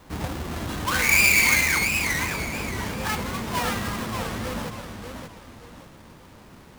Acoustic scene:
park